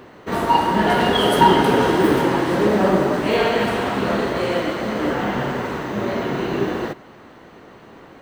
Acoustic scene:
subway station